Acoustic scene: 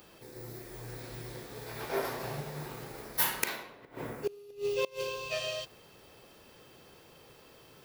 elevator